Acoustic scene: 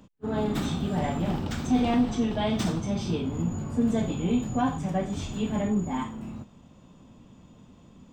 bus